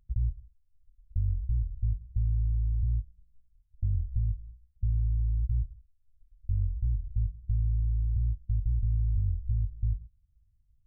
Zulu 90 C Dub Bassline
Roots rasta reggae
rasta, Roots, reggae